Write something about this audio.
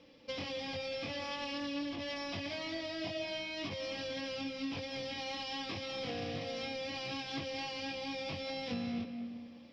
THESE ARE STEREO LOOPS THEY COME IN TWO AND THREE PARTS A B C SO LISTEN TO THEM TOGETHER AND YOU MAKE THE CHOICE WEATHER YOU WANT TO USE THEM OR NOT PEACE OUT THE REV.
groove, guitar, hardcore, heavy, loops, metal, rock, rythem, rythum, thrash